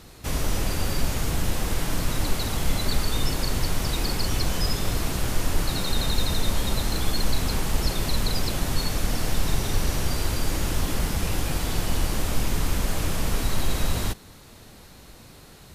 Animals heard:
Black-throated Green Warbler, Swainson's Thrush, Winter Wren